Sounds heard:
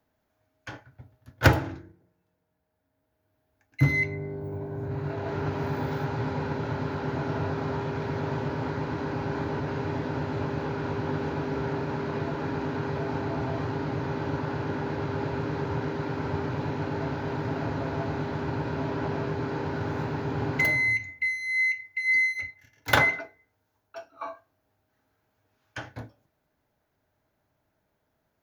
cutlery dishes, microwave